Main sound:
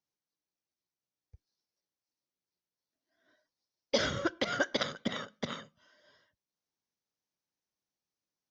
cough